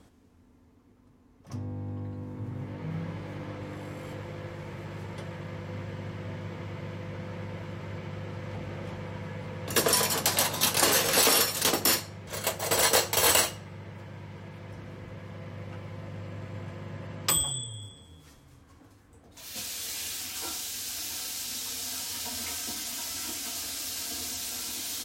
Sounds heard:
cutlery dishes, microwave, running water